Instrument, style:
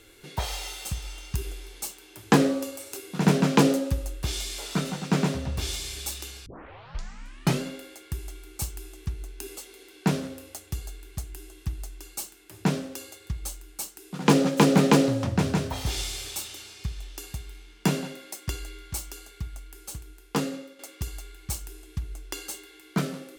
drum kit, rock